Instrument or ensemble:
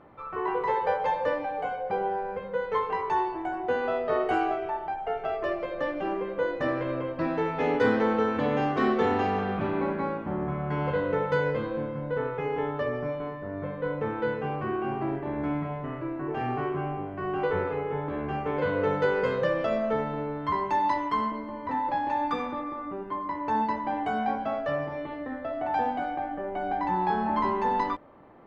solo piano